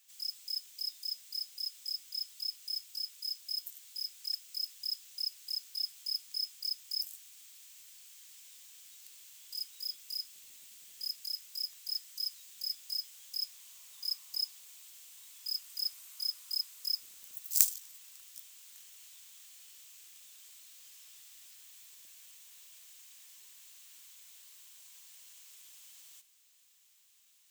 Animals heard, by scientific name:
Gryllus campestris